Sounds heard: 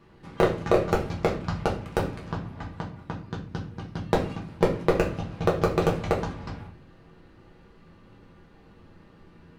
fireworks, explosion